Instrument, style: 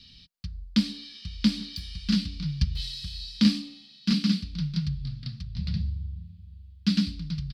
drum kit, rock